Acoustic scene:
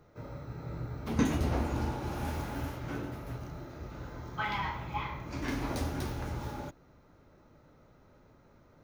elevator